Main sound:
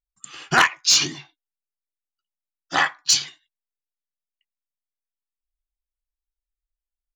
sneeze